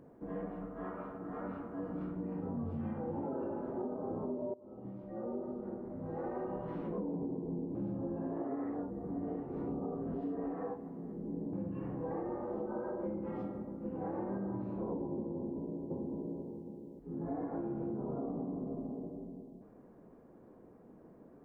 sea monster noises
reversed an audio file i had, added a low pass filter, some reverb, pitching-down etc etc. could fit as some kinda lovecraftian monster talking or communicating.
horror, monster, spooky